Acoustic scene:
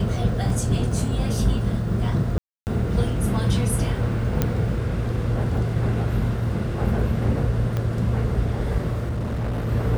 subway